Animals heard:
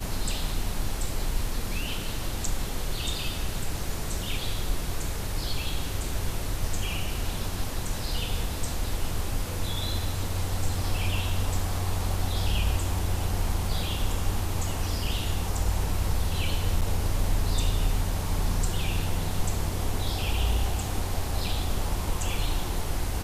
Eastern Wood pewee, Great Crested Flycatcher, Red-eyed Vireo, Unknown Mammal